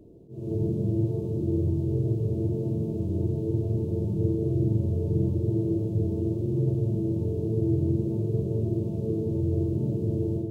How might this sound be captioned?
pad gas03
yet another deep pad in best GAS manner.
ambient, gas